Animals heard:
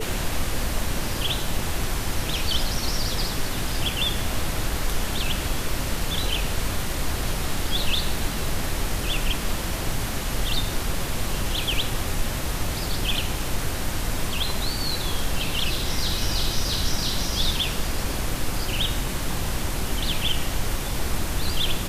Chestnut-sided Warbler, Eastern Wood pewee, Ovenbird, Red-eyed Vireo